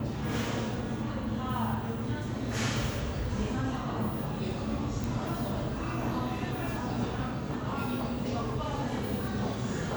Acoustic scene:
crowded indoor